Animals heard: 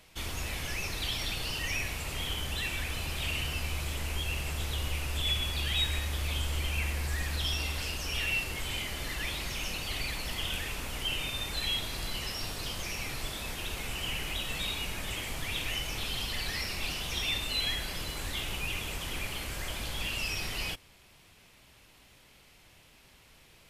American Robin, Hermit Thrush, Hermit Warbler